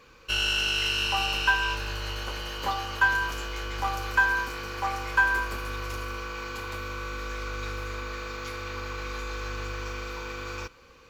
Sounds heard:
coffee machine, keyboard typing, phone ringing